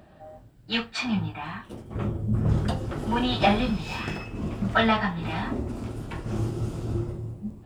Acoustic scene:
elevator